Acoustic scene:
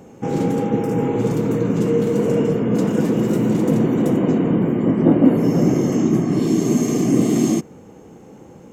subway